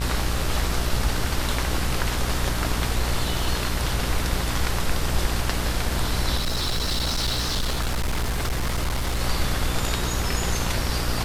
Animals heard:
Brown Creeper, Eastern Wood pewee, Ovenbird, Pine Warbler